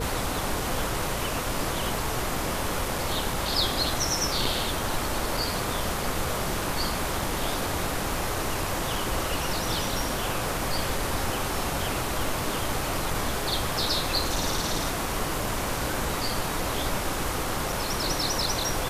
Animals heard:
Dusky Flycatcher, Fox Sparrow, MacGillivray's Warbler, Western Tanager, Yellow-rumped Warbler